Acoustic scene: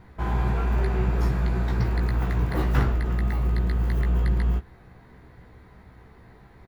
subway